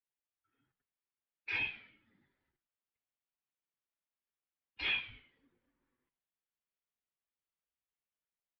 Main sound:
sneeze